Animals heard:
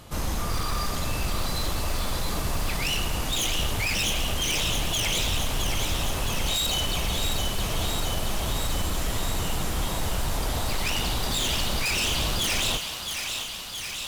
Black-capped Chickadee, Black-throated Green Warbler, Hermit Thrush, Ovenbird, Scarlet Tanager